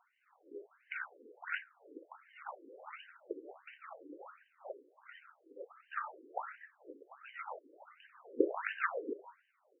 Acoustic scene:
restroom